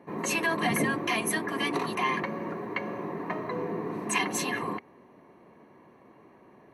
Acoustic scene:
car